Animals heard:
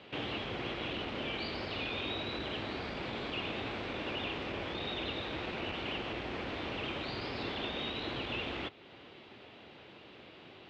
Eastern Wood-Pewee, Red-eyed Vireo